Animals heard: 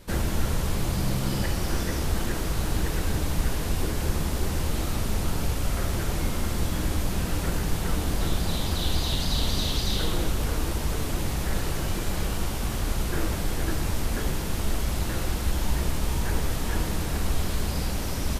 Northern Parula, Ovenbird